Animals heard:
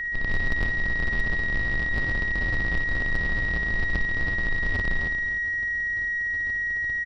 Black-throated Blue Warbler, Hermit Thrush